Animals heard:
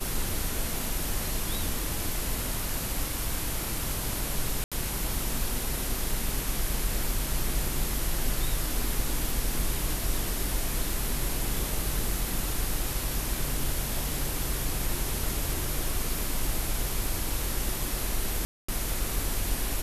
Hawaii Amakihi